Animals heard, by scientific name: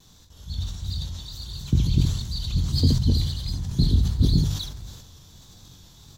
Neotibicen tibicen